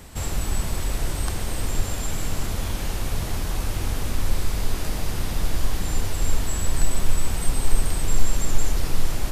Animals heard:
Dark-eyed Junco, Golden-crowned Kinglet